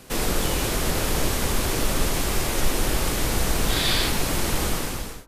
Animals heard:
American Robin, Steller's Jay